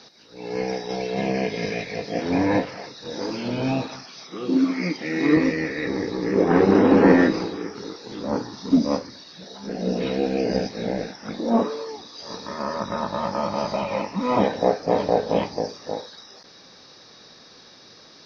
a group of hippos is grunting in Kafue River in Zambia. recorded in the morning on safari